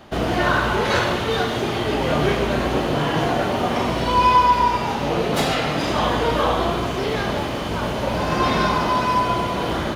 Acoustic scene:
restaurant